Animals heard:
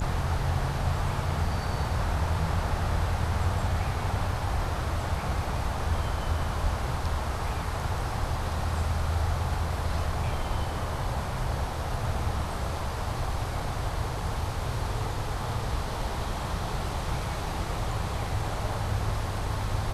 Red-winged Blackbird